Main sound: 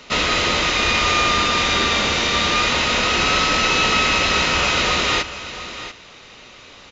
pump